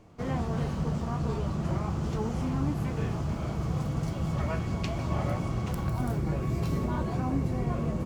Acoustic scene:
subway